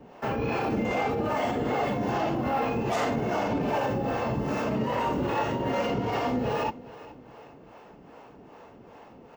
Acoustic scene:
crowded indoor